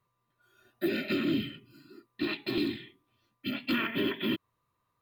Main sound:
throat clearing